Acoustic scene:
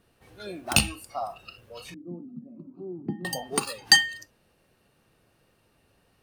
restaurant